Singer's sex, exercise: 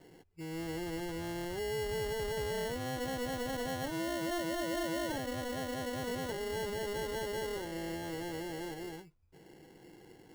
male, arpeggios